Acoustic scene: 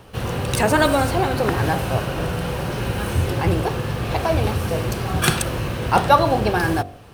restaurant